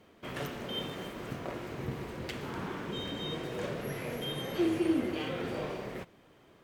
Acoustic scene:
subway station